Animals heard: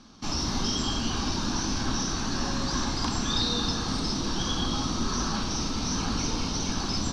Piratic Flycatcher, White-winged Becard